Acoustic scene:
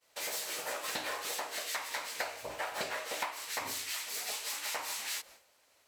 restroom